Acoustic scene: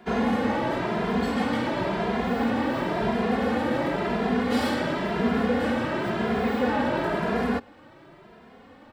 subway station